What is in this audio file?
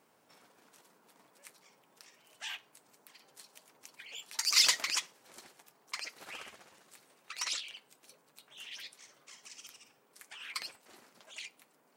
Birds at Feeder
Birds recorded coming to a feeder in my garden. The main sounds come from starlings (Sturnus vulgaris); collared doves (Streptopelia decaocto) can be heard a couple of times. The wing sounds of woodpigeon (Columba palumbus), great tit (Parus major) and house sparrow (Passer domesticus) can also be heard.
Recorded with a Sennheiser K6/ME66 mic on a stand, attached to a Zoom H5 via a long lead. Edited with Audacity. No noise reduction or other enhancement.
birds, birds-at-feeder, field-recording, nature, starlings